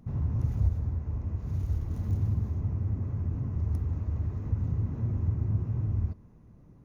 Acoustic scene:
car